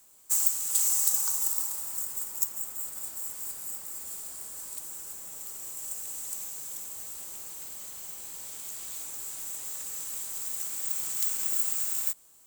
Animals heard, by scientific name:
Roeseliana roeselii